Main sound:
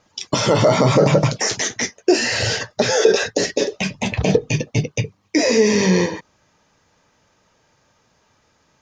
laughter